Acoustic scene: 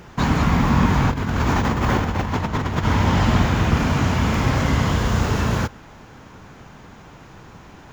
street